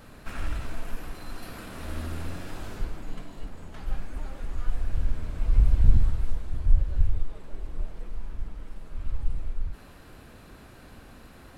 street sound
A stereo ambience recorded from the street.
ambience, field-recording, noise, stereo